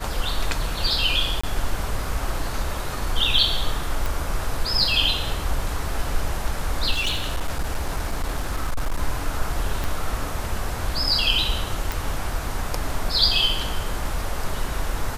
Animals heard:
Eastern Wood pewee, Red-eyed Vireo